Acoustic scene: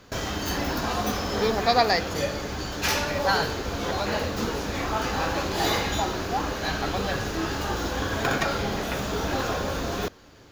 restaurant